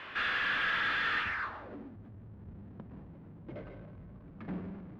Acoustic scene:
kitchen